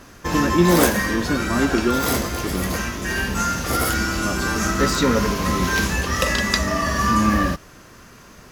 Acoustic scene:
restaurant